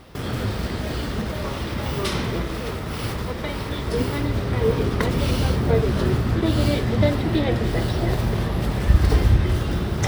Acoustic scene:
residential area